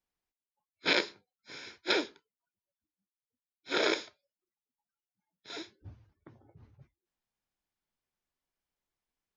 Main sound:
sniff